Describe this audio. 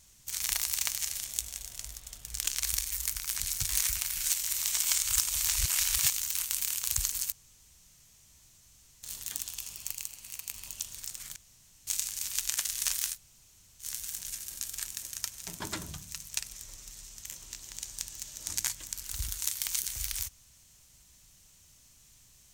Sausage in oily frying pan sizzling
Recorded some good ol' sausages sizzling in some oil
cook, cooking, food, fry, frying, frying-pan, kitchen, oil, pan, sausage, sizzle, sizzling, stove